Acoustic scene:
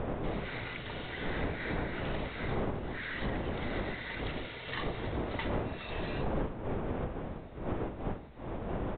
kitchen